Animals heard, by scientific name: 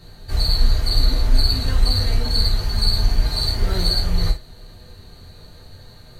Gryllus pennsylvanicus